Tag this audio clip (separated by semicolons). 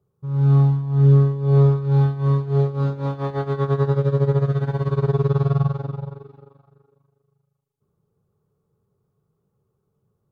black; clarinet; fi; fiction; mirror; sci; tremolo